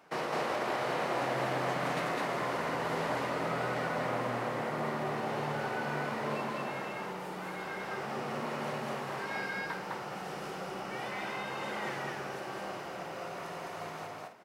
Garbage truck passing with ambient noise
Garbage truck passing on the street with thumping metal noise, ambient noise, car honking and people talking. Recorded with Zoom H1.
Caminhão de lixo passando na rua com barulho de metal batendo, ruído ambiente, carro buzinando e pessoas falando. Gravado com Zoom H1
engine, rubbish, banging, truck, slamming, metal, garbage